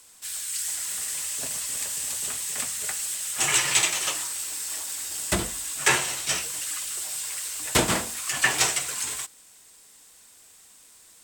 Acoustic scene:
kitchen